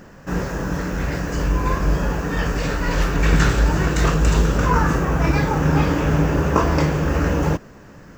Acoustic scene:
residential area